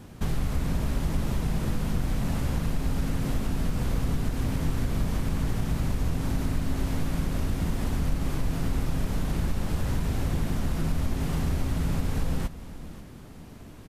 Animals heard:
Mourning Dove